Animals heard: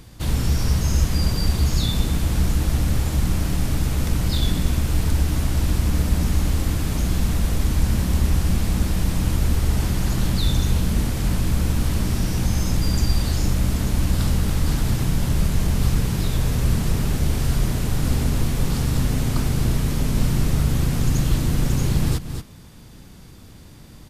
Black-capped Chickadee, Black-throated Green Warbler, Blue-headed Vireo